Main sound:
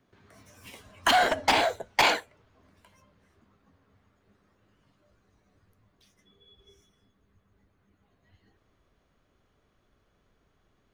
cough